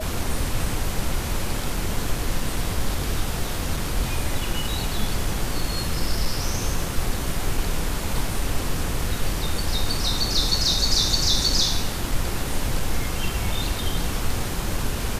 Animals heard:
Black-throated Blue Warbler, Ovenbird, Swainson's Thrush